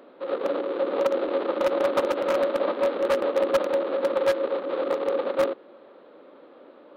Distorted Broken Radio SFX
"Hello...?" I think this radio has been broken for some time. Nothing but the static of the void can be heard through it now...
Created in FL Studio from a single base wind sample and a few VST filters.
Audio, Distorted, Distortion, Horror, Radio, Scary, SFX, Sound-Design, Walkie-Talkie